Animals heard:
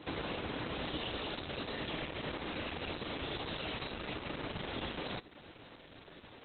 Eastern Wood-Pewee, unidentified bird